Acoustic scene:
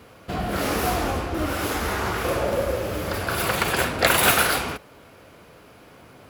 crowded indoor